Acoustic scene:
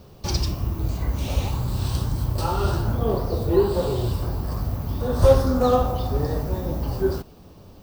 residential area